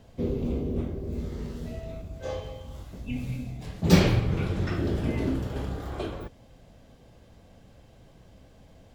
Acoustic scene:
elevator